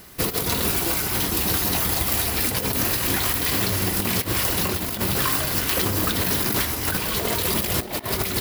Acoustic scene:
kitchen